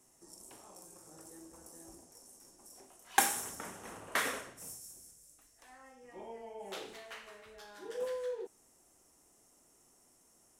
Two blind people are playing a showdown game - special table-tenis for the blind. The ball contains some bells so blind players can hear it. Stereo recording.
game, ball, bell, sport, showdown, table, tennis, blind, tenis